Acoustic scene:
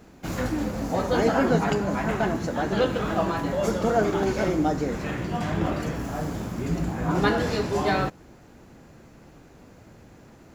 restaurant